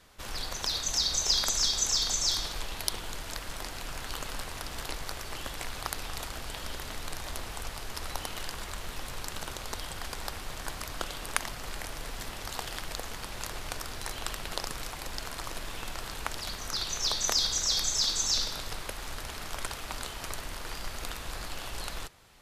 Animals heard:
Ovenbird, Red-eyed Vireo